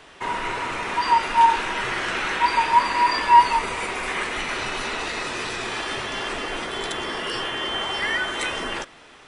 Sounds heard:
train, rail transport, vehicle